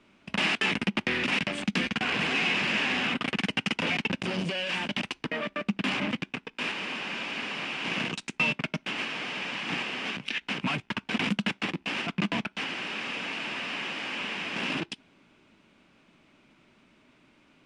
FM Radio Scrubbing
a radio scrubbing thru FM stations in LA
radio, scrubbing